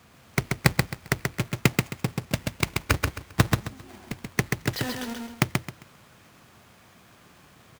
hitting desk with hands
This is a recording that I hit my desk with my hands. Recorded it with my phone. I didn't edited it.
desk, hands